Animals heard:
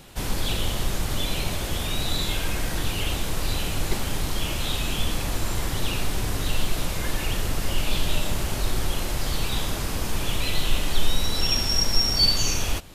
Black-throated Green Warbler, Eastern Wood pewee, Red-eyed Vireo